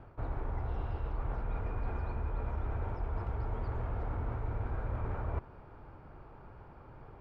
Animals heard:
American Goldfinch, Red-winged Blackbird